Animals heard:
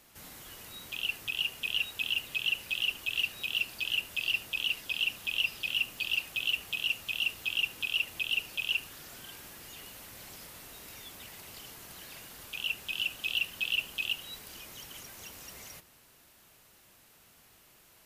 Pygmy Batis, Yellow-breasted Apalis